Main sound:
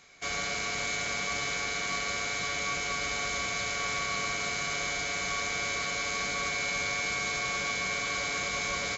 pump